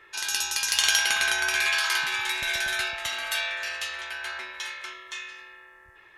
Metal object ringing
brush, hits, objects, random, scrapes, taps, thumps, variable